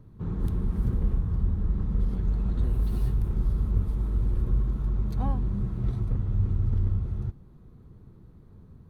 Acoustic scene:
car